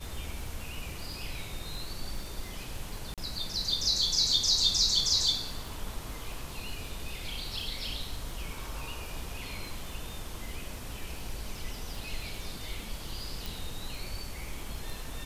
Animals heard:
American Robin, Black-capped Chickadee, Blue Jay, Chestnut-sided Warbler, Eastern Wood pewee, Mourning Warbler, Ovenbird